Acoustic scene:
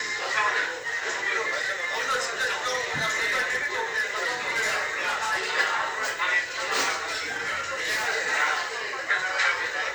crowded indoor